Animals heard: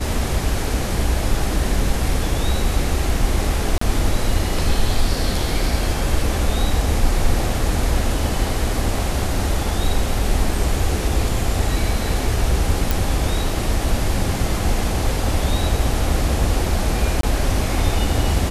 Common Yellowthroat, Eastern Wood-Pewee, Wood Thrush